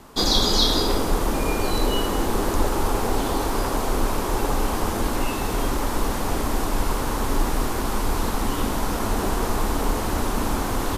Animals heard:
Hermit Thrush, Ovenbird, Red-eyed Vireo